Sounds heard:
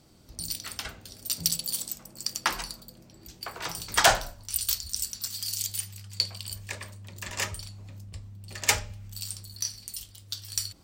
door open close, keychain